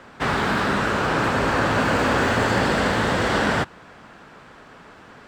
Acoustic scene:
street